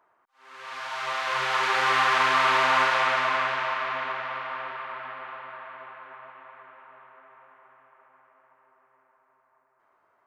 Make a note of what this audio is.
distant rise 3
a dark and distorted riser pad sample